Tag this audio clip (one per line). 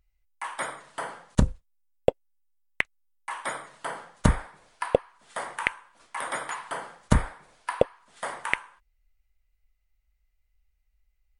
paddle
puddle
spit
BPM
Ping
hip
pedal
game
beetle
waddle
MC
Pong
loop
rap
poodle
beat